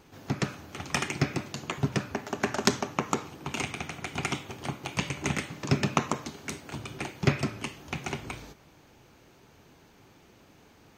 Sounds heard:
keyboard typing